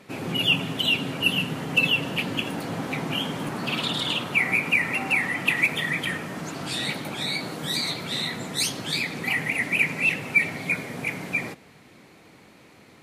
Happy Bird 2015-10-16
A mockingbird sings like crazy on a warm October afternoon in California.
amb, ambience, bird, birds, birdsong, field-recording, mockingbird, nature